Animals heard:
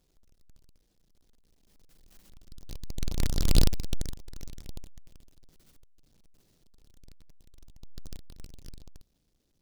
Hawaii Amakihi